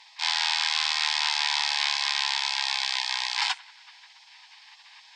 electro fart
Electro drone fart
fart, alien, space, retro